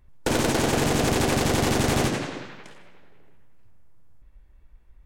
M16 burst in street
Sounds recorded by me for my previous indie film. Weapons are live and firing blanks from different locations as part of the movie making process. Various echoes and other sound qualities reflect where the shooter is compared to the sound recorder. Sounds with street echo are particularly useful in sound design of street shootouts with automatic weapons.
Weapon ID: Colt M16A1 - 5.56x45mm / 5.56mm NATO / .223 Remington